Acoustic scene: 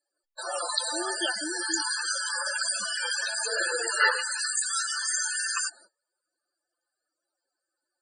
restaurant